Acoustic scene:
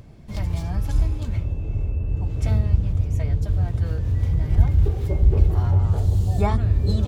car